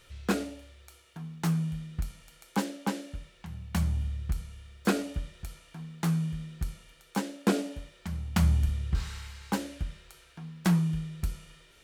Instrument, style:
drum kit, soul